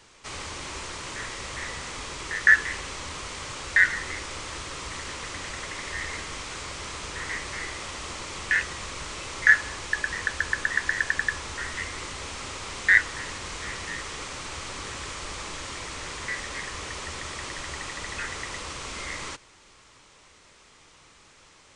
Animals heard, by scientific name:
Boana bischoffi